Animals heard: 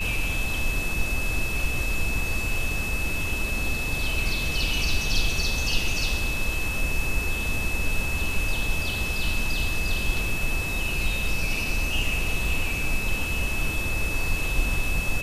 American Robin, Black-throated Blue Warbler, Ovenbird, Red-eyed Vireo